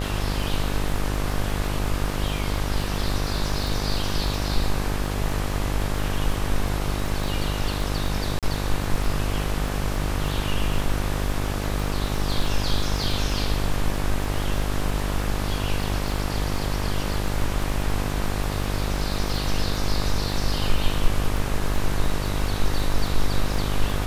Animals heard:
Ovenbird, Red-eyed Vireo